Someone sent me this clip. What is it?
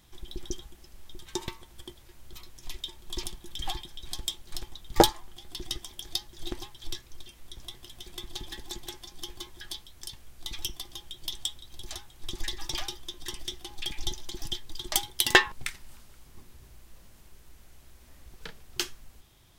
Me violently shaking a 7-up can with only a few drops in it near the mic until the tab breaks off and the can flies off hitting the floor just to my right. The file ends when I pick it up. Recorded with cheap 12-year-old Radio Shack mic.